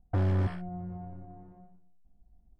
This is a sound of a laser gun over heating